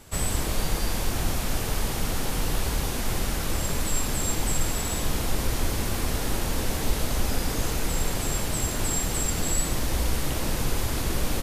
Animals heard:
Black-throated Green Warbler, Golden-crowned Kinglet